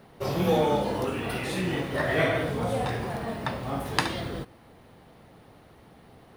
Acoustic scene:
restaurant